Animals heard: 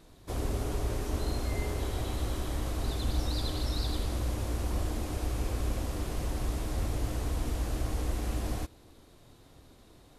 Black-capped Chickadee, Common Yellowthroat